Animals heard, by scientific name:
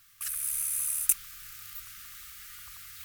Acrometopa servillea